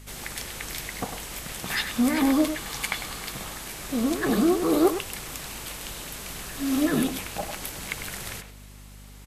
old cat eating
Old cat is eating her dinner.
Recorded with a Nikon CoolPix S6200.
sound, cat, chew, eating, pets, licking, pet, animal, eat, kitty, lick, old, chewing